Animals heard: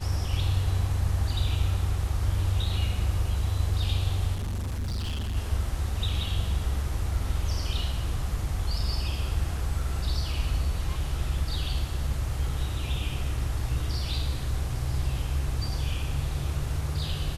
Red-eyed Vireo